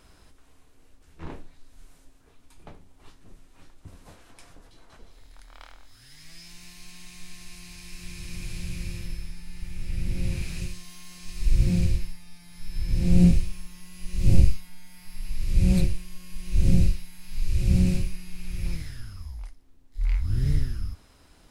mini whisk fx
some foley of an electric hand held whisk-lots of close blade whirring and movement
electric, rotor, whirr, whisk, fan, handheld, blades